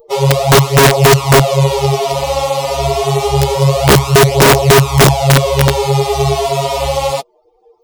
Technosaurus layered saws
Loopable lead sound from my Technosaurus Microcon, obtained by multi tracking 3 slightly detuned and lightly off phase saw waves.
12 pole filter, fully opened, no resonance. Played in gate-trigger mode (no adsr whatsoever).
Recorded directly into Audacity through my Macbook internal soundcard.
technosaurus, microcon, sawtooth, layer, analog-synth, rhythm, multi-track, loop, lead